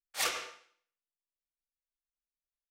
A sharp sound effect from distortion and filter manipulations.